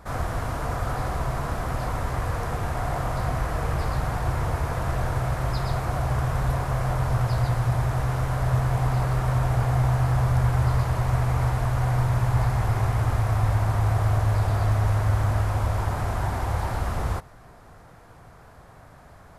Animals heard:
American Goldfinch